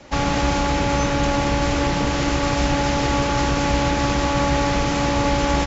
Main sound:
fan